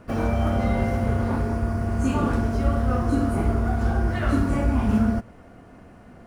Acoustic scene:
subway station